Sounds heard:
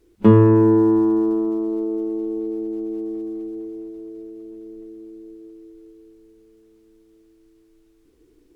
guitar, plucked string instrument, musical instrument, music